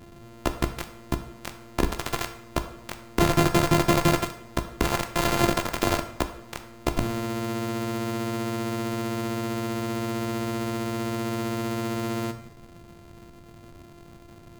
Micro Jammers Drums from 1993 by Cap Toys Inc. Removed speaker and routed into Line-In of Zoom ZH1.